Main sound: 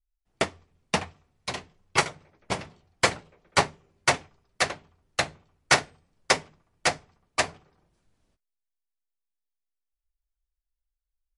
hammer